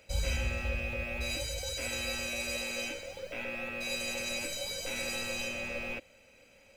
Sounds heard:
alarm